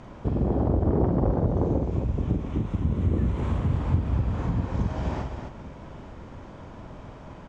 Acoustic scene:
residential area